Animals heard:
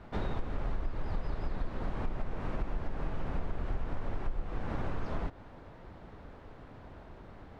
Mountain Chickadee, Yellow-rumped Warbler